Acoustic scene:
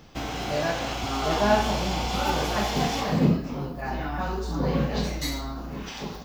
crowded indoor